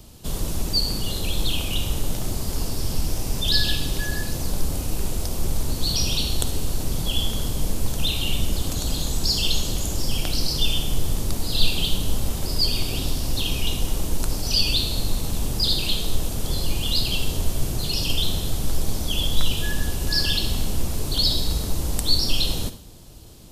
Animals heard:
Black-and-white Warbler, Blue Jay, Chestnut-sided Warbler, Red-eyed Vireo